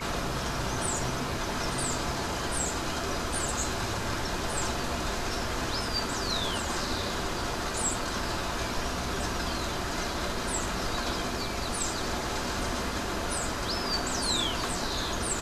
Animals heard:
Rufous-collared Sparrow, unidentified bird